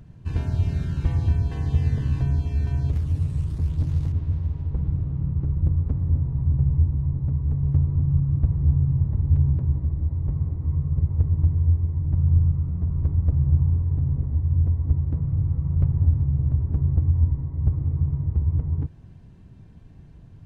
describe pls
the end of death
radio, star, future, SUN, sounds, wave, space